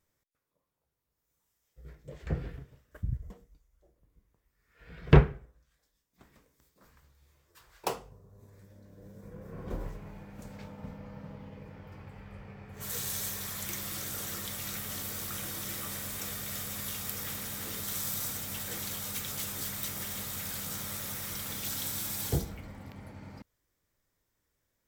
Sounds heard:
footsteps, light switch, running water, wardrobe drawer open close